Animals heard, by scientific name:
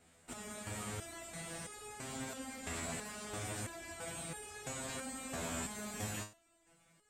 Platypleura kaempferi